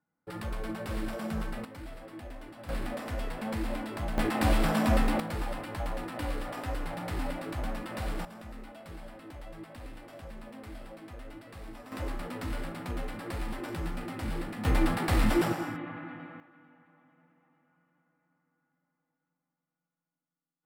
Video game music loop
A loop of sound for a video game, or for a suspenseful or a fighting atmosphere. Made with FL Studio.
loop, electronic